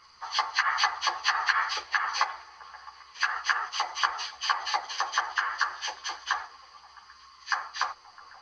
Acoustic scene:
kitchen